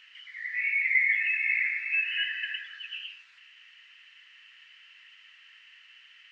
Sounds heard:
bird, wild animals, animal